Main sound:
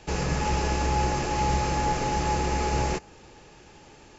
fan